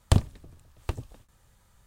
Plastic, jerrycan, percussions, hit, kick, home made, cottage, cellar, wood shed
cottage, home, jerrycan, percussions, Plastic, cellar, hit, wood, made, shed, kick